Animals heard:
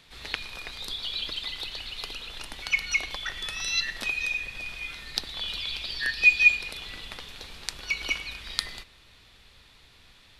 Hawaii Creeper, Iiwi